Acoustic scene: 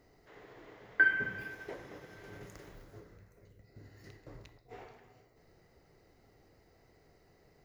elevator